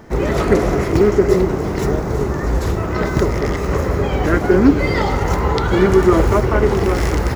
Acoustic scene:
residential area